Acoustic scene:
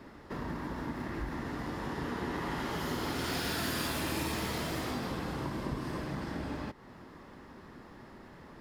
residential area